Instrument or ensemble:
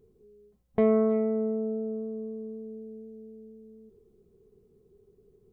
electric guitar